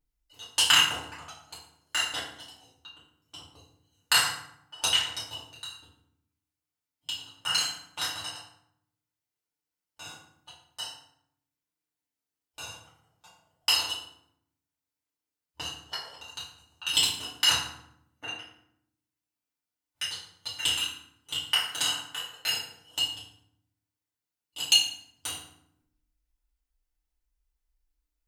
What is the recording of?
Glass Bottles 02
Small pile of glass bottles clinked together.
CAD E100S > Marantz PMD661
clink, glass-bottle, glass-bottles